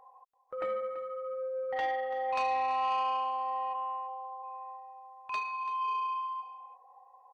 Meditation Bowls
Meditation bowl sound for calmness and spirituality